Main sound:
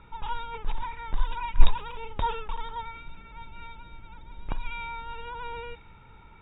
mosquito